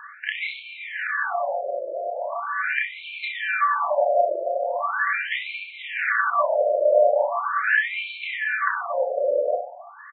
Sunday Walk
walk on Sunday with the sound of church bells in the background.
recorded with Zoom 4Hn.
sound, church-bell, footsteps, soundscape, walk, birds, field-recording, Weimar-Germany, bus-stop, street, ambient, Sunday, Weimar